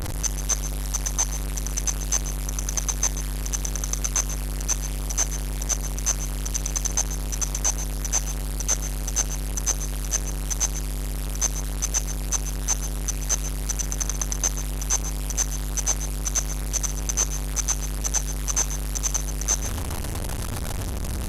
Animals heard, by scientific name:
Zvenella geniculata